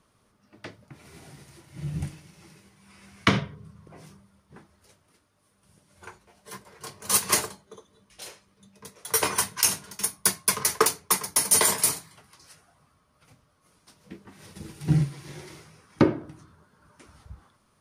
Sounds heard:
cutlery dishes, footsteps, wardrobe drawer open close